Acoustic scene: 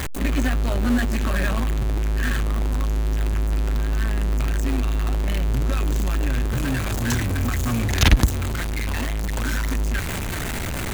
car